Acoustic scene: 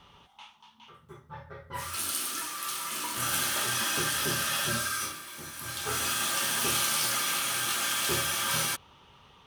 restroom